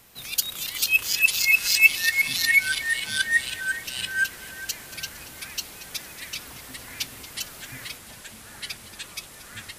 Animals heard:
Pygmy Batis